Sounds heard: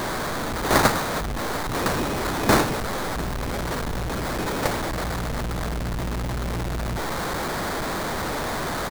bell